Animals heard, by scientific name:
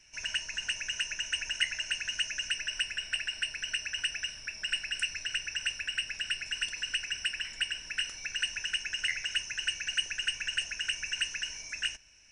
Leptodactylus podicipinus, Pithecopus azureus